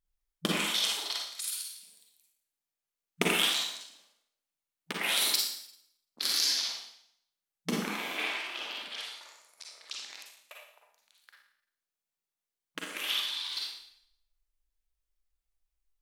Squish Foley 01
Foley sounds made with mouth.
CAD E100S > Marantz PMD661